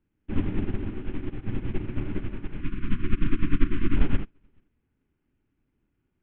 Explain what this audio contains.
Train Ride
Rode for 1 stop on the S-bahn. Recorded Sept 3 2018 in Berlin, DE with Zoom H4N.